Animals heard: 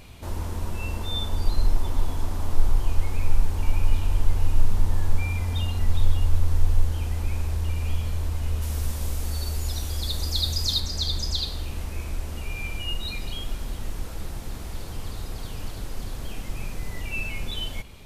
American Robin, Blue-headed Vireo, Hermit Thrush, Ovenbird